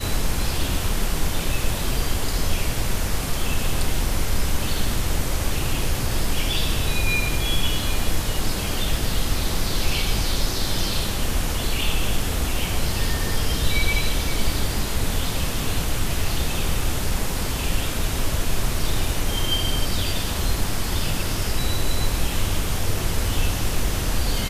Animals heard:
Black-throated Green Warbler, Hermit Thrush, Ovenbird, Red-eyed Vireo